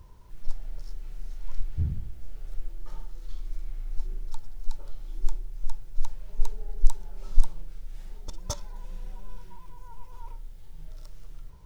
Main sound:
mosquito